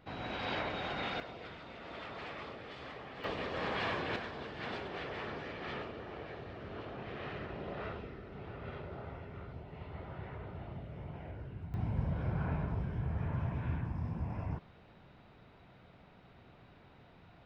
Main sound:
airplane